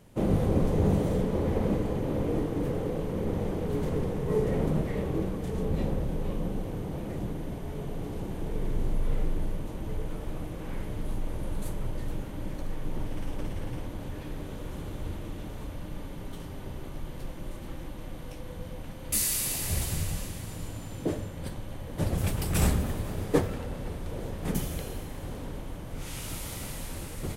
Metro-Ligne-7-Palais-Royal-Jussieu
Enregistrement sur la ligne 7 entre Palais Royal et Jussieu
metro, paris, subway, train, tunnel, underground